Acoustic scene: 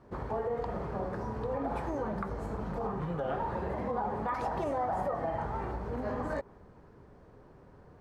restaurant